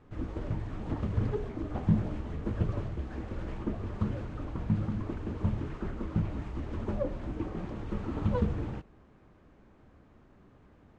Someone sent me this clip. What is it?
Paddle boat on water